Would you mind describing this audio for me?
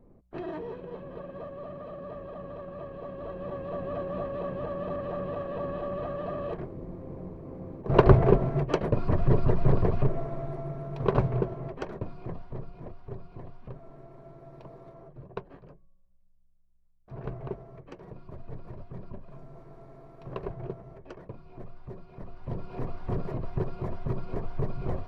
My sick Canon ink jet printer makes some sounds and eventually prints some pages. Recorded with a Cold Gold contact mic taped to the plastic case into a Zoom H4.